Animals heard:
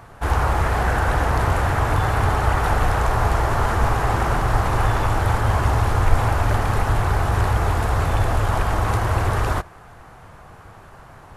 Black-capped Chickadee